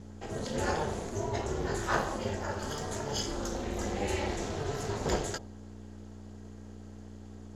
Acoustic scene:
restaurant